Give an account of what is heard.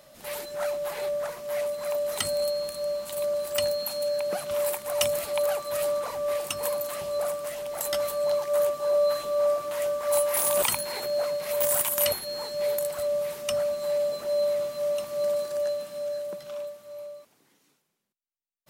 Sonic Postcard GemsEtoy Chiara
etoy, imagination, sonic